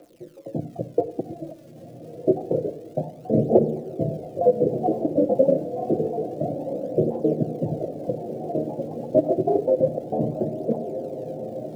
Dark Jazz Pattern
korgGadget, diminish, C, 140bpm